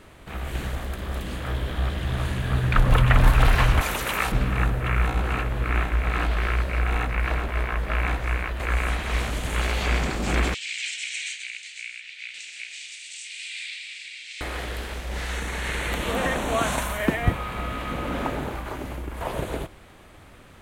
Recording taken at Crystal Mountain ski resort in WA, USA riding up a chair lift using Soundman binaural microphones and an iPhone.
chair-lift, skiing, field-recording, binaural, snowboarding